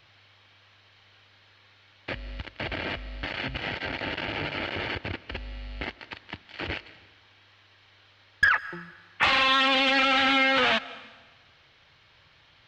A little scene. Listen! Done in Reason. Starts with some of the footsteps of Streety´s sister.